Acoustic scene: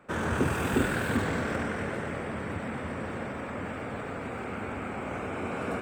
street